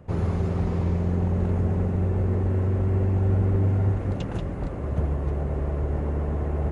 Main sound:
car